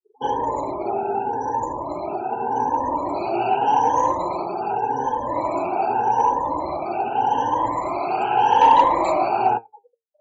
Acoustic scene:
car